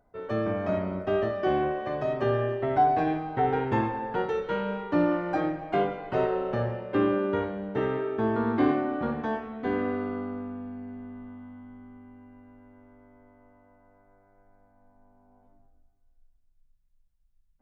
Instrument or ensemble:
solo piano